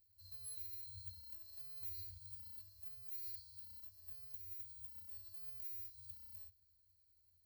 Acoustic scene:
bus